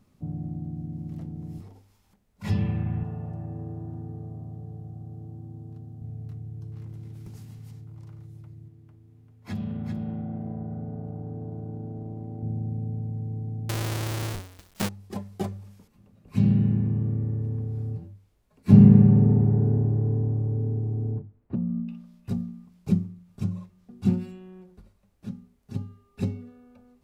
Acoustic guitar thrum
Making noises on the guitar.
jingle, thrum